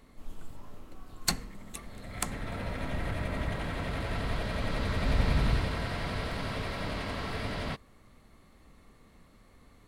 180081 Oven Fan 01
The noise of an oven fan humming
Hum, OWI, Appliance, Baking, Oven, Cooking, Fan, Kitchen